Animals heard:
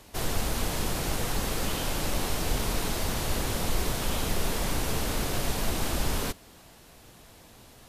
Red-eyed Vireo